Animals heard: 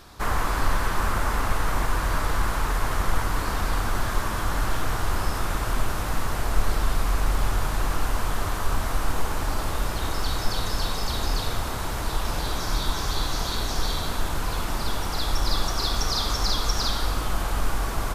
Ovenbird, Red-eyed Vireo